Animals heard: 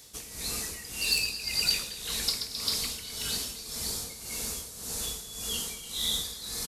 Apapane, Hawaii Amakihi